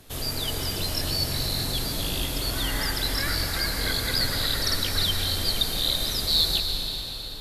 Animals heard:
Erckel's Francolin, Eurasian Skylark